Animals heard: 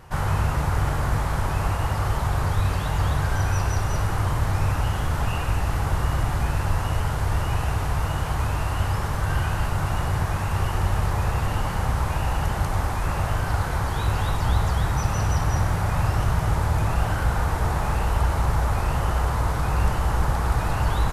American Goldfinch